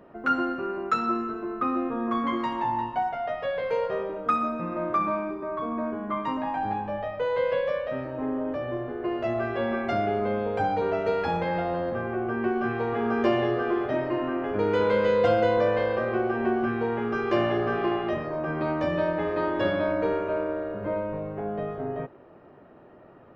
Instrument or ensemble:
solo piano